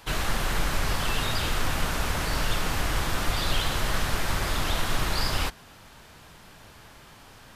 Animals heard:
Red-eyed Vireo